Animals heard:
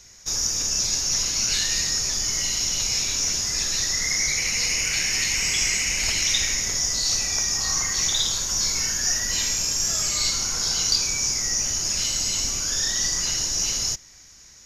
Black-faced Antthrush, Black-faced Cotinga, Cobalt-winged Parakeet, Mealy Parrot, Plumbeous Antbird, Wing-barred Piprites